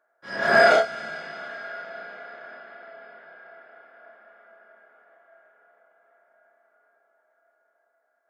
Creepy HiFreq Woosh
hi frequency metallic woosh \ swish
creepy, effect, fly-by, freaky, fx, metall, sfx, swing, swish, whoosh, woosh